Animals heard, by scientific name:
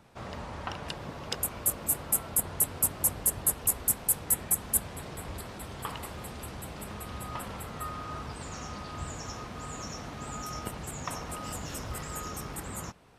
Yoyetta celis